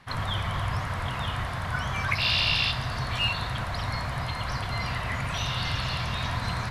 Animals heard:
Gray Catbird, Red-winged Blackbird